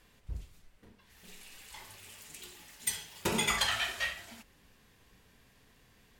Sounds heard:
running water